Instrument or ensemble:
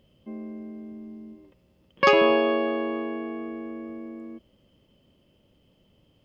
electric guitar